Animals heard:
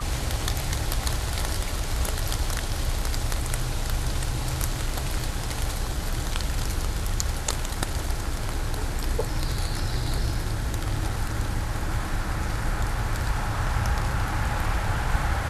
Common Yellowthroat